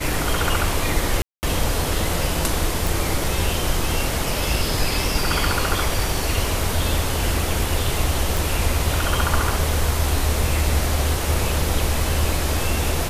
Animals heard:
American Robin, Common Raven, Orange-crowned Warbler, Red-breasted Nuthatch